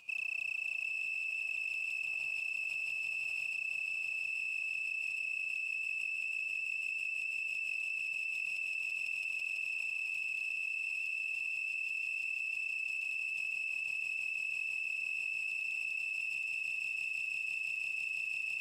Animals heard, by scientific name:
Oecanthus dulcisonans